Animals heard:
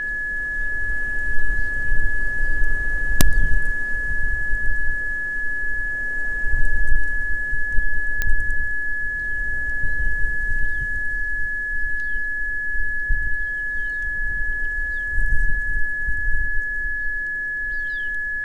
Hawaii Amakihi